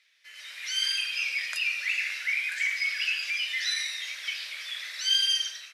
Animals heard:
Apapane, Iiwi, Red-billed Leiothrix